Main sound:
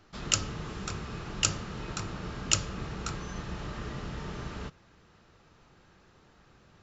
valve